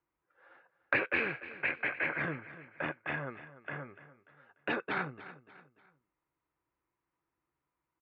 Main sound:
cough